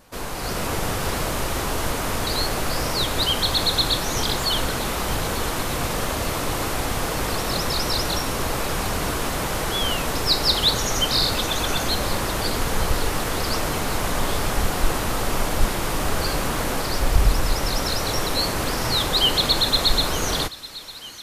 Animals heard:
Dusky Flycatcher, Fox Sparrow, MacGillivray's Warbler